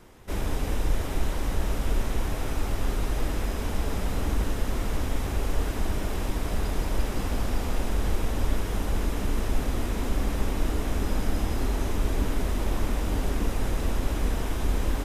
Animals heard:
Black-throated Green Warbler, Yellow-rumped Warbler